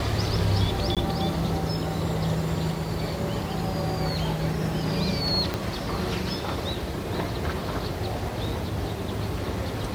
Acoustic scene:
residential area